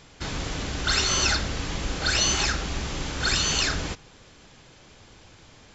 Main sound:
slide rail